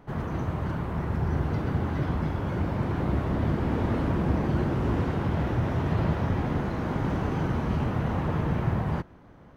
Underneath Highway
This is a sound recorded during July, 2011 in Portland Oregon.